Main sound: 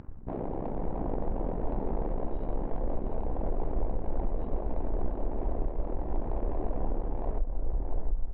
fan